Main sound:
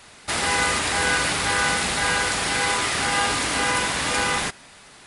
rain